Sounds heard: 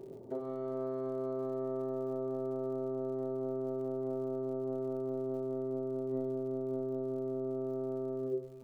wind instrument and woodwind instrument, musical instrument, music